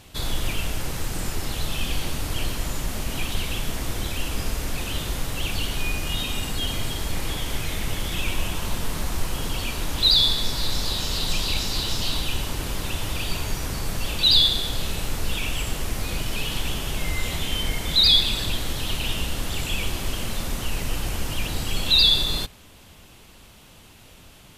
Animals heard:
Blue-headed Vireo, Hermit Thrush, Ovenbird, Red-eyed Vireo